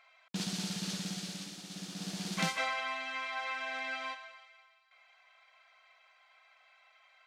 A short jingle made with Cubase
circus, drumroll, fanfare, horns, tadaa, victory